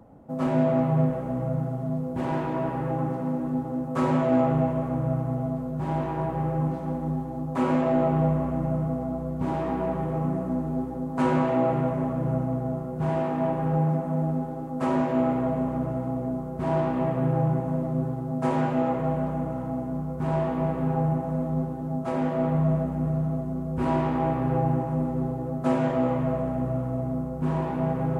St. Petersglocke.
This is the largest bell of kolner dom, in germany,videotaped and edited to make it sound(record it the video myself with a blackberry phone!)
bell, cologne, glocke